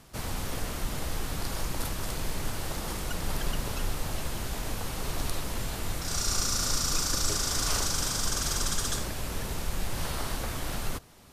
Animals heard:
Red Squirrel